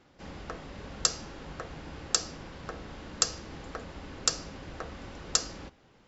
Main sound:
valve